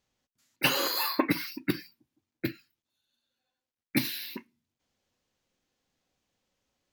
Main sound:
cough